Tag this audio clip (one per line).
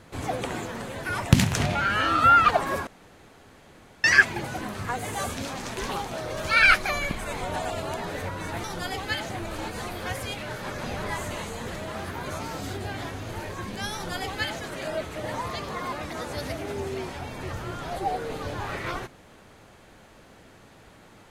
beach
Brittany
crowd
field-recording
France
gathering
party
people
voices